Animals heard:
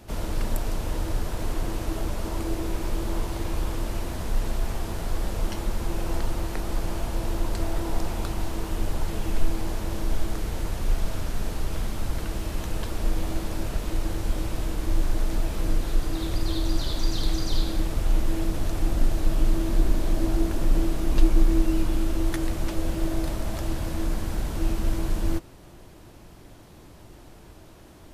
Ovenbird